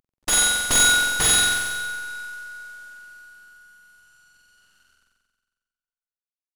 buzzer boardgame three times
The sound of a buzzer from a boardgame, ringing three times.
Recorded with the Fostex FR2LE recorder and the Rode NTG3 microphone.
bell, boardgame, buzzer, fostex, fr2le, gong, ntg3, rode, several, signal, three, times, toy